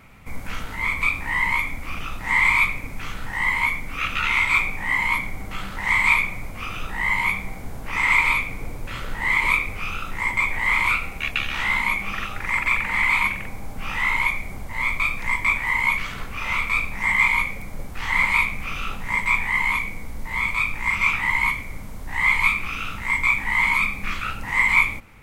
frogs, a few, minimal traffic noise
This is a recording of a handful of frogs. It was recorded on a TASCAM DR-05 field recorder. There is a little bit of traffic noise in sections.